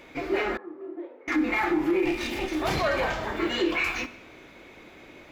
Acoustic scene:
elevator